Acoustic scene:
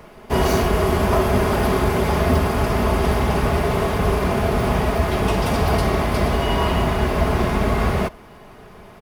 subway station